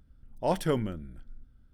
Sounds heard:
male speech and man speaking, speech, human voice